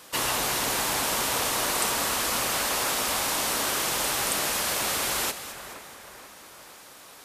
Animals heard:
Steller's Jay